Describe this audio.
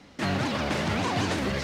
TBB = Tape Behaving Baddly
Another quality musical moment...
Recording system: Not known
Medium: Toshiba C-90T, about 25 years old
Playing back system: LG LX-U561
digital recording: direct input from the Hi-Fi stereo headphone socket into the mic socket on the laptop soundcard. Using Audacity as the sample recorder / editor.
Processing: Samples were only trimmed
poor, tape, lo-fi, poor-quality, bad, collab-2, wow, cassette, old, broken